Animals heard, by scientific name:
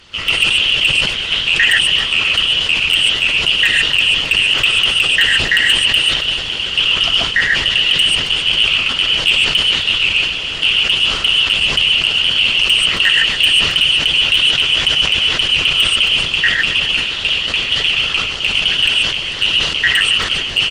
Boana bischoffi, Elachistocleis bicolor, Scinax perereca, Sphaenorhynchus surdus